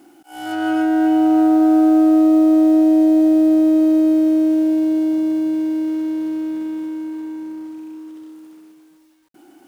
this happened while stretching a recorded sound.